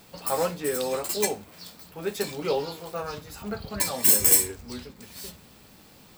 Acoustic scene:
restaurant